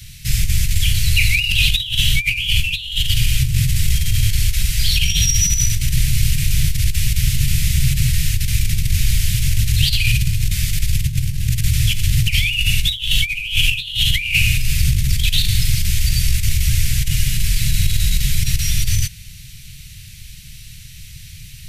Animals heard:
Black-throated Green Warbler, Red-eyed Vireo, Scarlet Tanager, Winter Wren